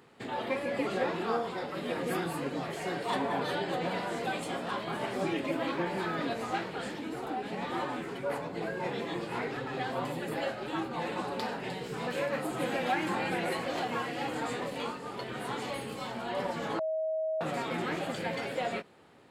crowd int medium busy restaurant Montreal, Canada
busy, Canada, crowd, int, medium, Montreal, restaurant